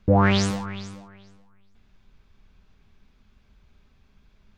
wah synth sound mad with Alsa Modular Synth
synth, wah